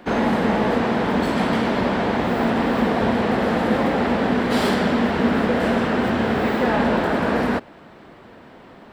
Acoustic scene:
subway station